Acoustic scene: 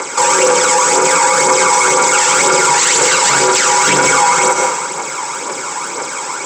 restroom